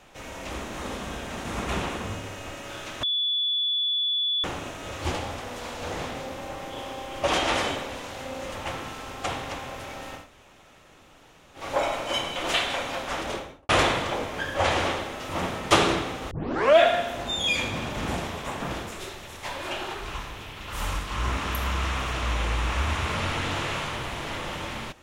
garbage.coll.serv.DS70P
truck approaching from right, rubbish containers slamming, voices,
glasses, one shout, and truck going away. Recorded with Sony stereo DS70P and iRiver iHP120/ por la derecha llega un camion, contenedores de basura golpeando, voces, cristales, un grito, y camion que se aleja
streetnoise, sevilla, city, lorry, rubbish, truck